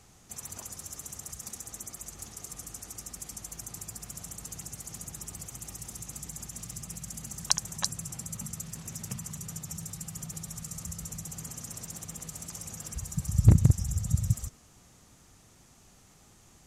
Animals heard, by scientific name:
Tettigettalna argentata